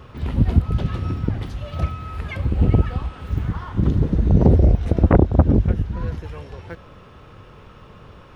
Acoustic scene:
residential area